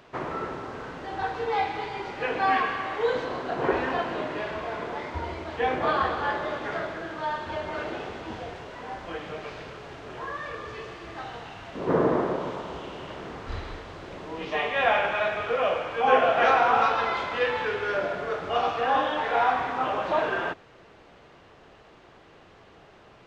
courtyard new years eve 311213
31.12.2013: about 22.30. Voices of my neigbours and sound of fireworks. Courtyard of the old tenement in Wilda district (Poznan, Poland). Gorna Wilda street.
courtyard, field, field-recording, fireworks, poland, voices, wilda